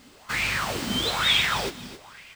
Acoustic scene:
park